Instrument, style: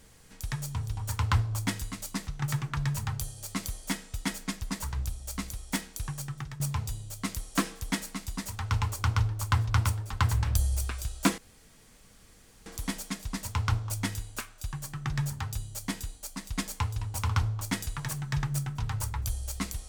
drum kit, latin